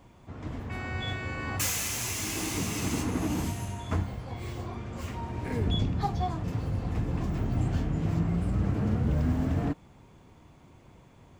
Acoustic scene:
bus